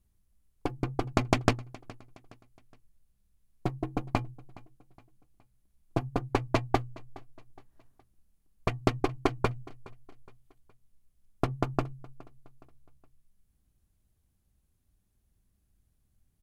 Toc-toc sur la vitre d'une porte en bois.
door, glass, porte, son, sound, tic, toc, verre, vitre